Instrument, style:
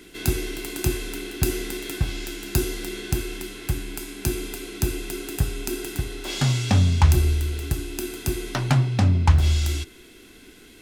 drum kit, jazz